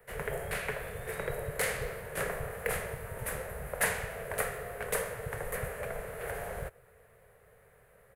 Japan Tokyo Train Station Shinjuku Footsteps
One of the many field-recordings I made in train stations, on the platforms, and in moving trains, around Tokyo and Chiba prefectures.
October 2016. Most were made during evening or night time. Please browse this pack to listen to more recordings.
departure, rail, railway, tube, platform, metro, railway-station, train-station, station, announcement, beeps, public-transport, footsteps, underground, transport, subway, train-tracks, announcements, Japan, train-ride, arrival, train, field-recording, departing, depart, tram, Tokyo